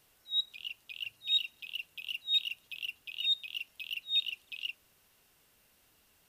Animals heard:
Pygmy Batis, Yellow-breasted Apalis